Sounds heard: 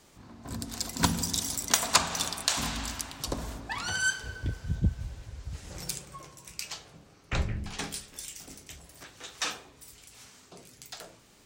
door open close, footsteps, keychain